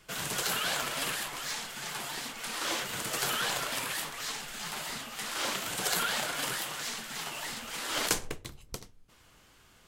RG HO Slot Car with Crashes
One HO scale slot car racing around a track with occasional crashes.
crash, electronic, electronic-car, racing, slot-car, toy, toy-car, track